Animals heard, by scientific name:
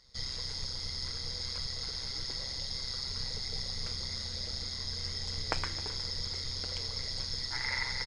Boana albopunctata